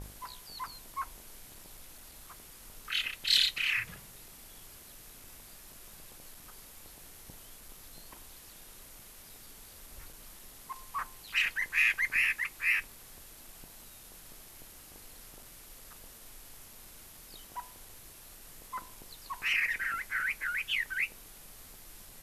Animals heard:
Chinese Hwamei, Eurasian Skylark